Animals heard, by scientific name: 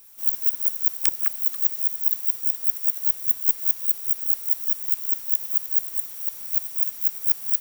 Metrioptera saussuriana